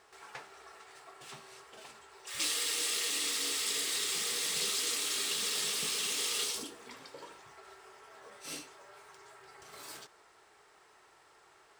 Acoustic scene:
restroom